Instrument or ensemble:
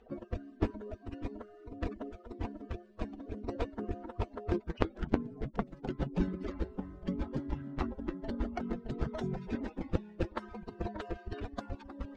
acoustic guitar